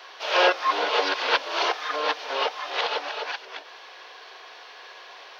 This sound is based on a guitar record. I exported one small part of the record, I inverted it and added a "wahwah" effect on it. To finish, I changed the volume with the "amplification" effect and I slowed down the sound.
guitar, e, invers